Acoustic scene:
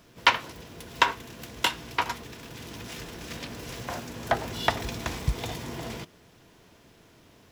kitchen